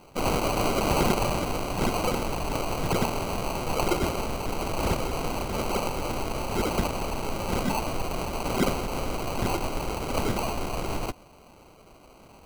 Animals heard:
Blackburnian Warbler, Ovenbird, Red-eyed Vireo